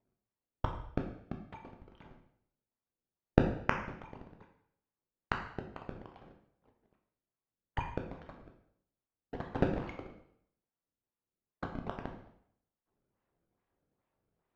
Bouncing Shell Casings (Various Sizes)
Shell casings being dropped onto a tiled floor. I got some shell casings from a local shooting range and recorded the sound of various sized casings bouncing on a tiled floor. I used a USB condenser mic (Samson CO1U Pro) with Audacity. The section of floor I dropped the shells onto was surrounded by acoustic panels to dampen the echos. A couple times the casing bounced into the mic stand, but I've left them in because they're still useful. There was some background noise caused by my computer which I removed with Audacity.
bullet, 9mm, casing, dropped, gun, shell, game, 357, bouncing, magnum, rifle, bounce, 762